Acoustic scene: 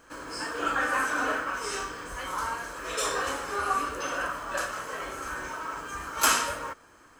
cafe